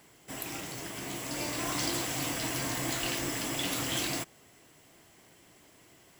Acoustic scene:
restroom